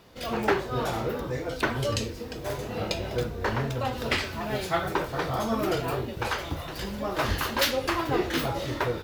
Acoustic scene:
restaurant